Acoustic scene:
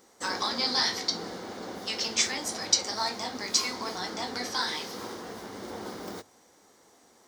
subway